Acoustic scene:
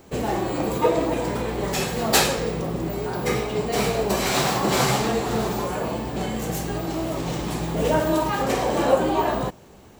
cafe